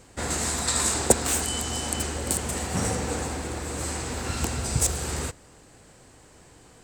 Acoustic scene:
subway station